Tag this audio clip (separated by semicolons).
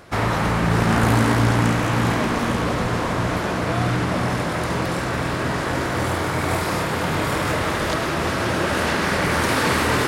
Avenida; Movimento; veis